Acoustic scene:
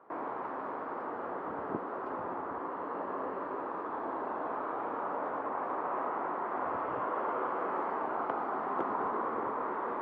street